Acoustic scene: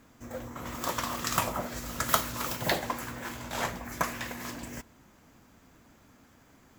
kitchen